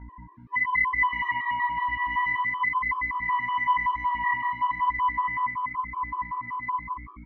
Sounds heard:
wind instrument and woodwind instrument, musical instrument, music